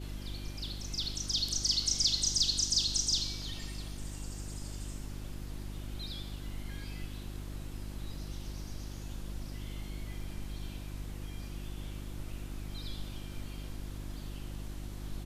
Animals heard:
Black-throated Blue Warbler, Blue Jay, Blue-headed Vireo, Ovenbird, Red-eyed Vireo, Tennessee Warbler, Wood Thrush